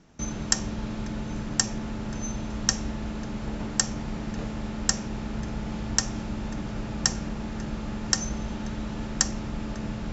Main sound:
valve